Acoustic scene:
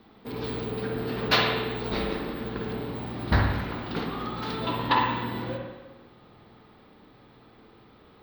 cafe